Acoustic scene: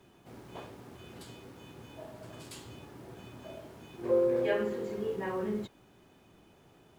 cafe